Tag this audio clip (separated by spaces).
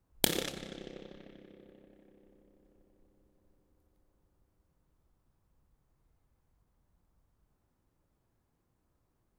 arch Balloon brick burst castlefield echo focus manchester